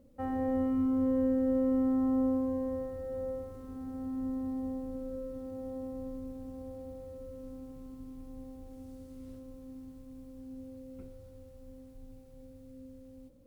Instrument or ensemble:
grand piano